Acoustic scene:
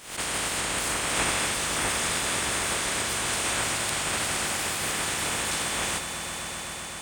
subway station